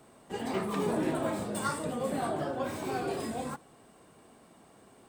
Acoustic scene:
restaurant